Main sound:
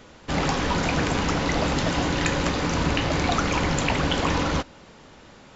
pump